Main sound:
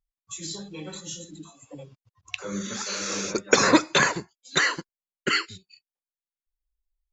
cough